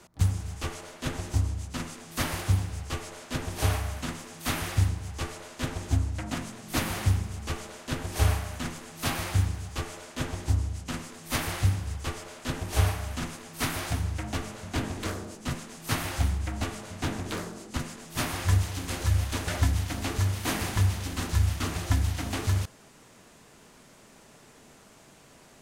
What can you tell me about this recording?
A short take of live percussions which i recorded in Logic pro for my own music production,I just thought i share it with you people. I,ll be sending more if i get feedback from you guys out there. Oh, the tempo is 105bpm
rhythm, BassDarbuka, etc, Deffs, Bendir, percussion, shaker